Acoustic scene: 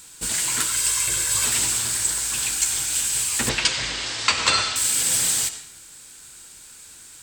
kitchen